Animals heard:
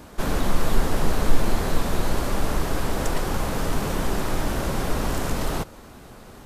Black-throated Blue Warbler, Ovenbird